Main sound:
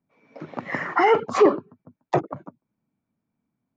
sneeze